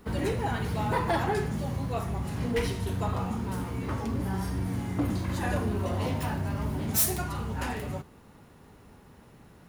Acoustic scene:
restaurant